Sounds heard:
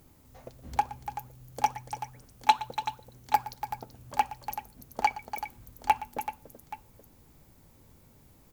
drip, liquid